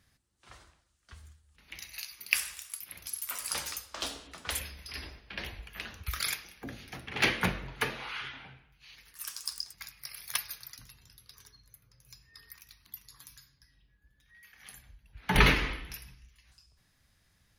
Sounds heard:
door open close, footsteps, keychain